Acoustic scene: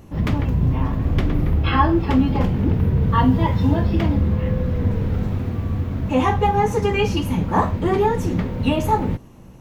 bus